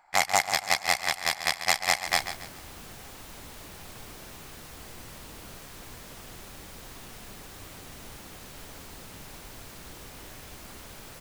Squeaky pig dog toy snorting squeal oink grunt 006
Several grunts from a rubber dog toy
dog, plastic, rubber, squark, squeak, toy